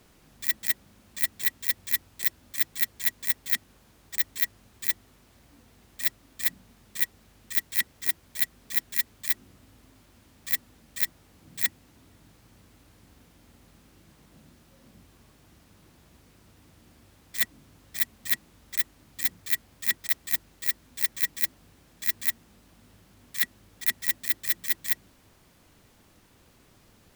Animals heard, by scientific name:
Tessellana tessellata